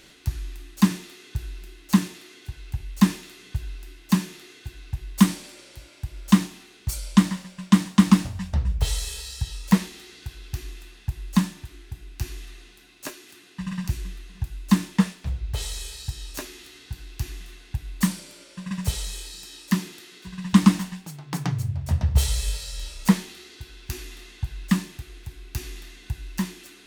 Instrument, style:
drum kit, blues